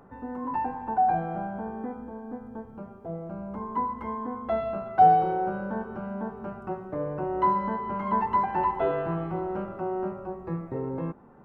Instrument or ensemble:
solo piano